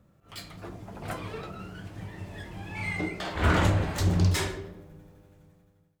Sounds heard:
sliding door, door, domestic sounds and home sounds